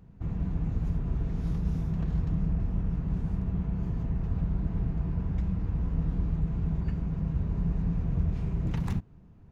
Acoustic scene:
car